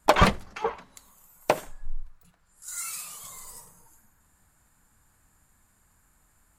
audi a4 b8 20tdi foley back open mechanism and engine mono
This ambient sound effect was recorded with high quality sound equipment and comes from a sound library called Audi A4 B8 2.0 TDI which is pack of 171 high quality audio files with a total length of 158 minutes. In this library you'll find various engine sounds recorded onboard and from exterior perspectives, along with foley and other sound effects.
a4, audi, automobile, back, car, close, closing, diesel, door, effect, engine, foley, gear, hydraulic, mechanism, motor, open, opening, sound, vehicle